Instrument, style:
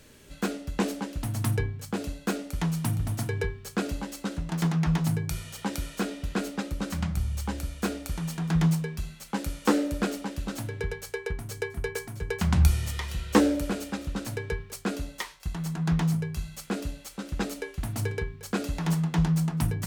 drum kit, latin